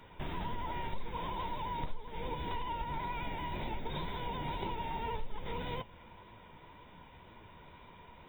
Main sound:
mosquito